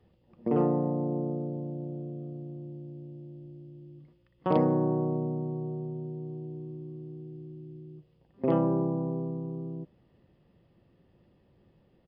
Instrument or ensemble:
electric guitar